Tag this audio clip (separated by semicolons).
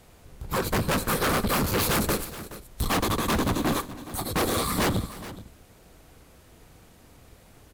board; Chalk; class; school